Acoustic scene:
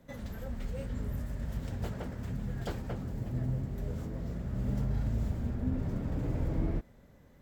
bus